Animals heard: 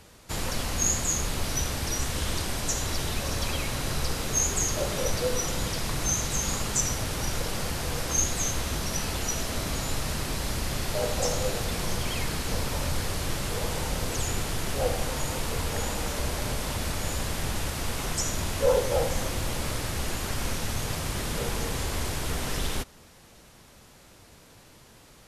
Rufous-capped Warbler, Rufous-tailed Hummingbird